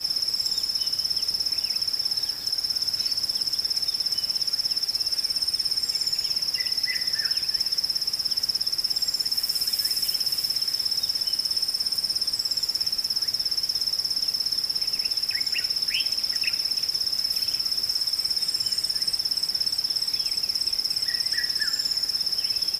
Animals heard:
Common Bulbul, Red-chested Cuckoo